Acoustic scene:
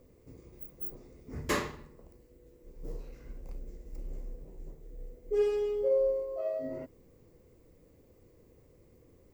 elevator